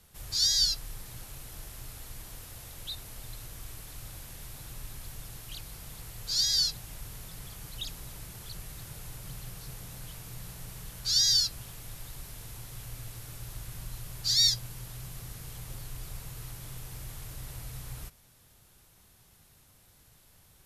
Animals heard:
Hawaii Amakihi, House Finch